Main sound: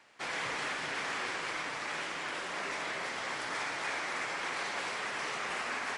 clapping